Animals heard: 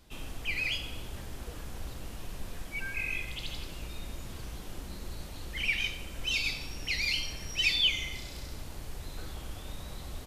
American Robin, Black-throated Green Warbler, Eastern Wood pewee, Ovenbird, Wood Thrush